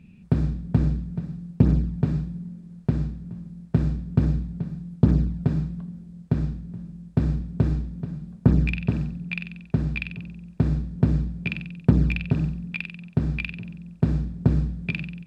improvised piece on Electribe SX1